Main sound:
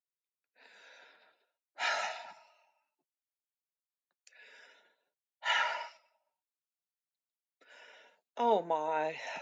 sigh